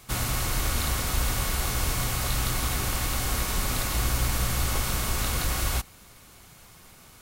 the sound of me switching on my MOTU traveler mkIII audio interface; the first click is switching on, the second is the sound of the unit activating.
audio-interface, click, electronics, field-recording, soundcard, switch